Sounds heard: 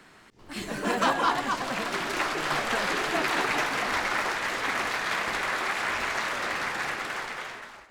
applause, crowd, human group actions